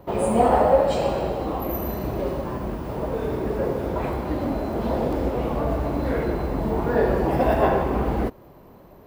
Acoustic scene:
subway station